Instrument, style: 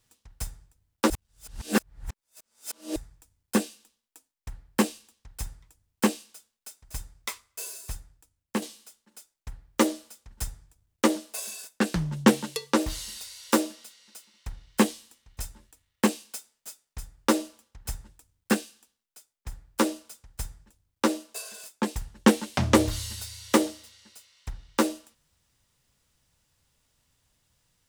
drum kit, soul